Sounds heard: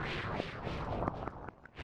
fart